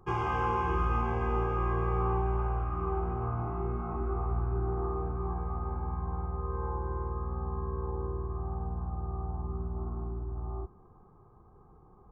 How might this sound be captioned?
ambient metallic drone/soundscape with descent